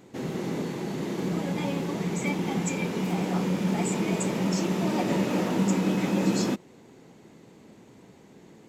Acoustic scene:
subway